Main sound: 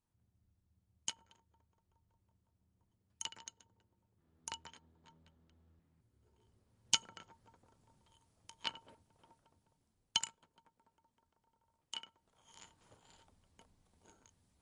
car